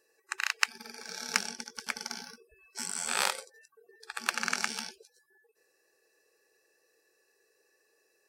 Very slow squeaks from shifting back and forth, perhaps sounds like an old porch swing or something.Recorded with a Rode NTG-2 mic via Canon DV camera, edited in Cool Edit Pro.